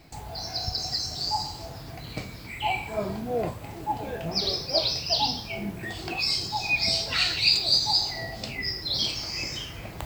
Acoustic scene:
park